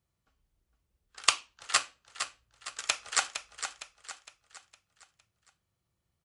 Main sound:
rooster crow